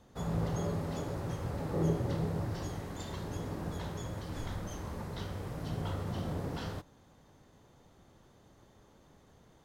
Suburbs captured with Zoom h1. You can hear some birds all the way. Theres a dog in one part and theres a plane but you can cut it with a high pass filter.